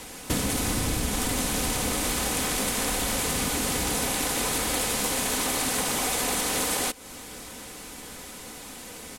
Rain with one close, loud thunderclap in a quiet city. Recorded with an Olympus DM-550 on wide directivity mode (DVM).